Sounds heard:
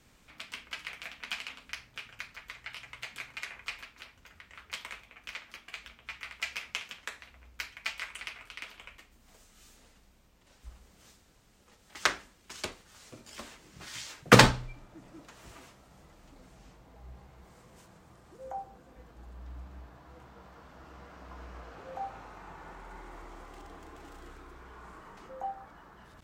footsteps, keyboard typing, phone ringing, window open close